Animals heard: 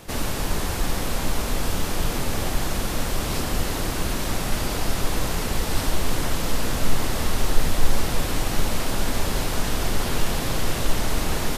Black-throated Green Warbler